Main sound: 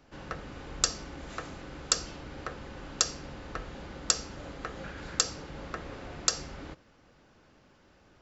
valve